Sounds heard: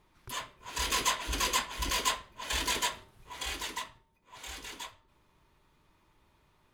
engine